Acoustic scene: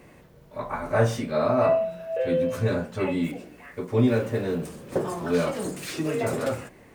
elevator